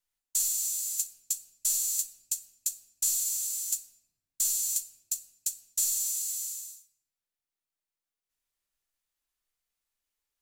hihat open
hihat-open, loop